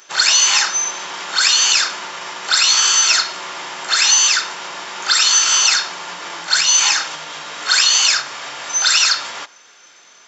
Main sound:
slide rail